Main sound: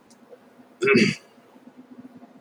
throat clearing